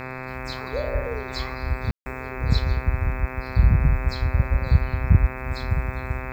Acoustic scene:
park